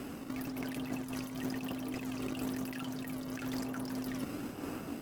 fish-tank-fltr-edit
Recording of fish tank water (filtered) spilling into the tank. Recorded with Tascam DR-05.
aquarium, filtering, fish, water